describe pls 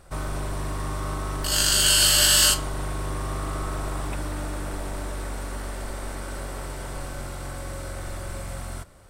Bench-grinder
a bench grinder
bench, grinder, a